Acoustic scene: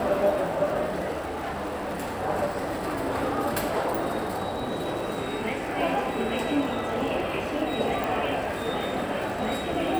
subway station